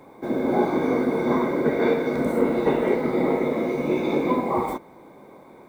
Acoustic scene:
subway